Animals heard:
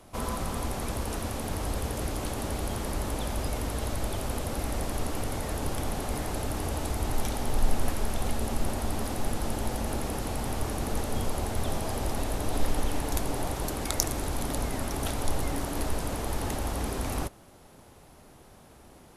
Canada Goose